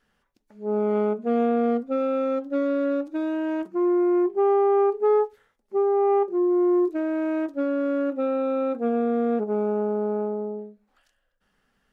Sax Alto - G# Major
Part of the Good-sounds dataset of monophonic instrumental sounds.
instrument::sax_alto
note::G#
good-sounds-id::6863
mode::major
scale, alto, good-sounds, GsharpMajor, neumann-U87, sax